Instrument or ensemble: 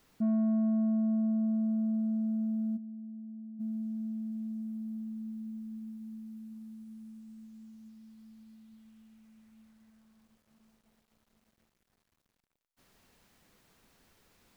vibraphone